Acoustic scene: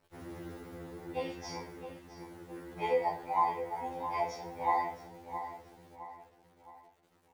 elevator